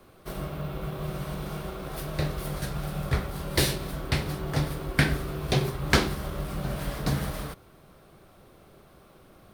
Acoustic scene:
elevator